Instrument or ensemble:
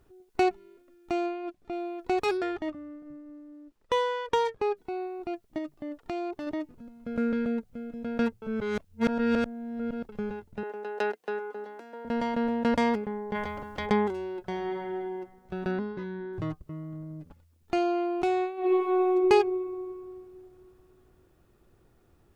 acoustic guitar